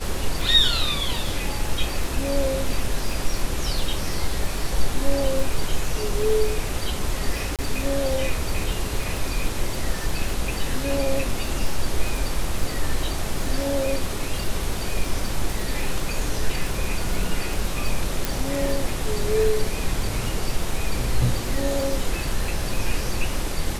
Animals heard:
Roadside Hawk, White-tipped Dove, unidentified bird